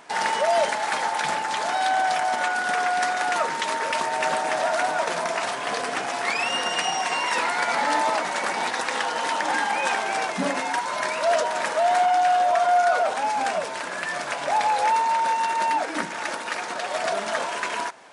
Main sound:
shout